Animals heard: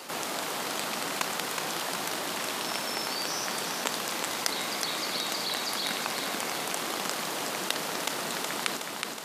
Black-throated Green Warbler, Ovenbird